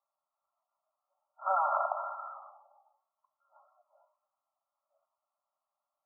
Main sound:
sigh